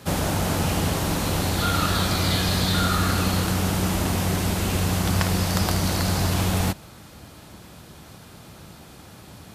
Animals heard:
American Crow, Chestnut-sided Warbler, Ovenbird